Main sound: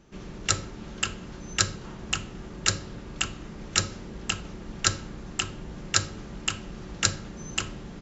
valve